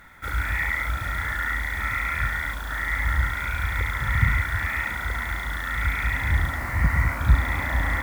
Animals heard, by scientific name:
Gryllotalpa vineae